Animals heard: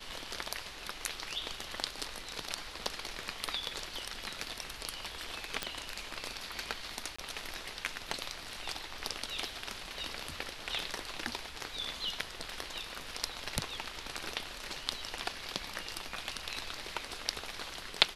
Hawaii Amakihi, Iiwi